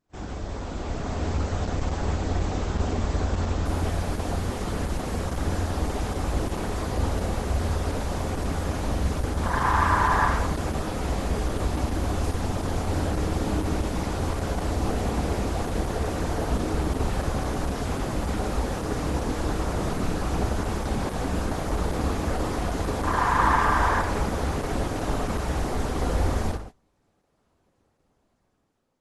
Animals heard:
unidentified bird